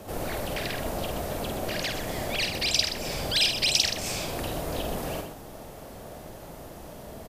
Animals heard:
White-browed Sparrow-Weaver